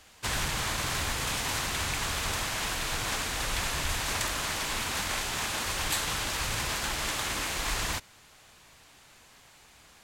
Raining and Thunder in stereo 2
Rain on tin roof with thunder.
Recorded using Zoom H5 and XYH-6 Mic
stereo, roof, tin, Raining, Thunder